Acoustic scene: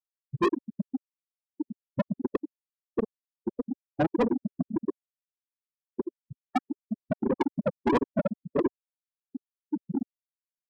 park